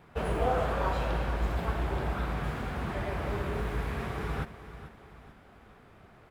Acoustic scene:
subway station